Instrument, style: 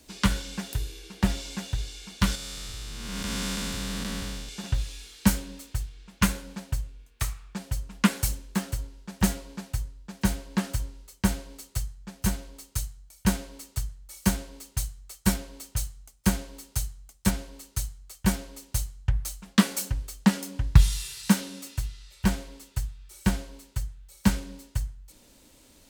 drum kit, rock